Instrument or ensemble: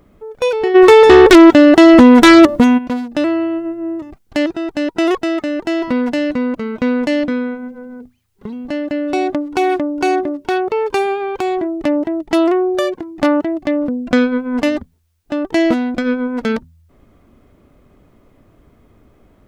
acoustic guitar